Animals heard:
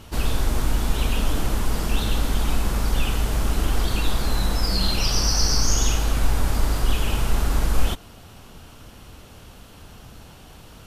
Black-throated Blue Warbler, Red-eyed Vireo